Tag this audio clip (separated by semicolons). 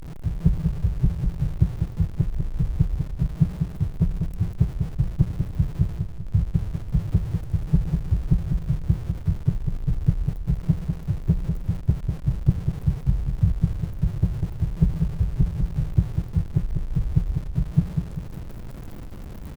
heart; heartbeat; heart-beat